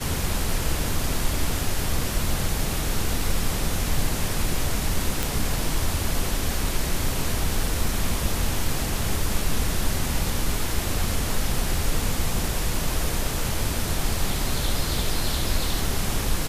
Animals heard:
Ovenbird